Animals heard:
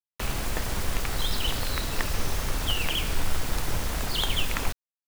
Black-throated Blue Warbler, Red-eyed Vireo